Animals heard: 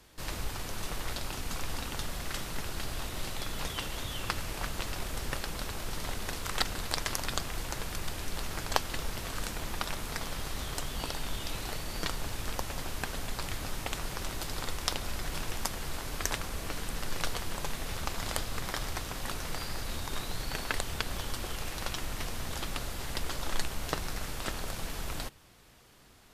Eastern Wood pewee, Veery